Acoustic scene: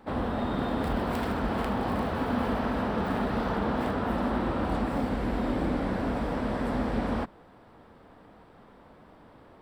subway station